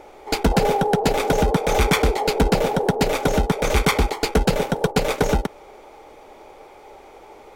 Digital Melt
ambient, bent, circuit, drums, roland